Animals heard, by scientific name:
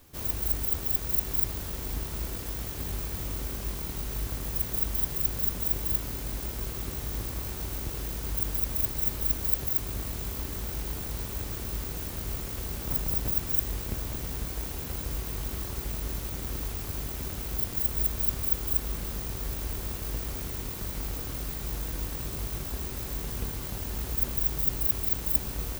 Modestana ebneri